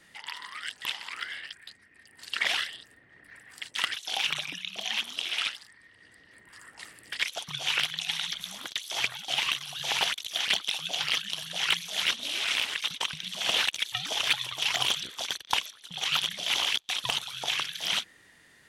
Hydrophone pond phaser effect
Hydrophone recording from a pond with a phaser effect
Hydrophone, phaser